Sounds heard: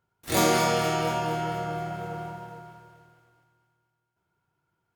electric guitar, acoustic guitar, guitar, plucked string instrument, musical instrument, music